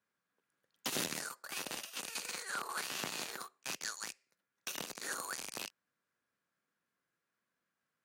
Some kind of animal noise made with my mouth. Recorded with iPhone 4.